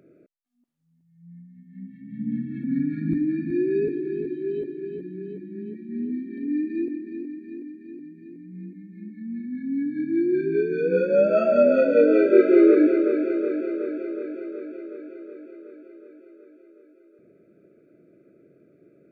Angry Planet
Very retro Italian sci-fi vibe.
alien, electronic, loop, loops, sci-fi, sound-design, soundscape, synth